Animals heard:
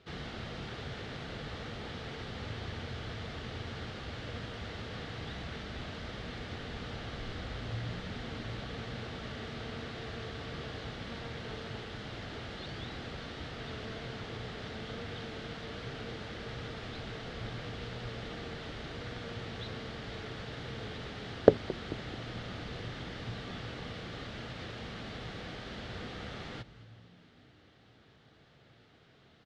Hawaii Amakihi, House Finch